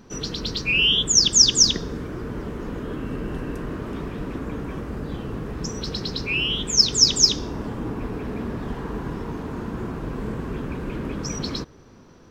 agua23 14may2008
san-mateo-county, alpine-lake